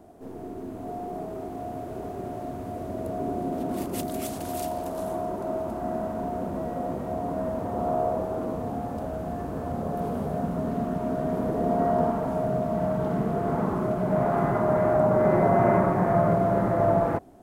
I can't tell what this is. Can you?
Plane on descent passing over
A medium sized airplane wen right over me with my Zoom handy. Couple unwanted noises by my dog on the leash and a car nearby.
airplane, descent, plane, fly-by